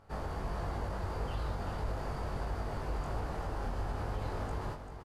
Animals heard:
unidentified bird